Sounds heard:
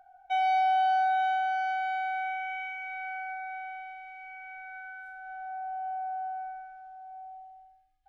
wind instrument and woodwind instrument, musical instrument, music